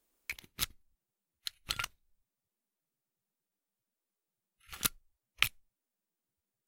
Small Padlock opening closing
A small padlock being opened and closed. This is one of multiple similar sounds in the same sound pack.
close, closing, door, fence, gate, key, keying, keys, lock, locked, locking, open, opening, padlock, shut, unlock, unlocking